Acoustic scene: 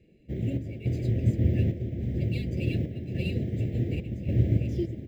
car